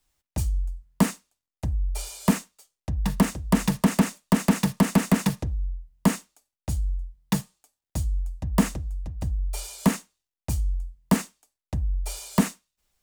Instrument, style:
drum kit, funk